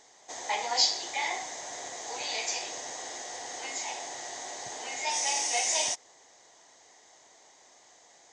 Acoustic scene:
subway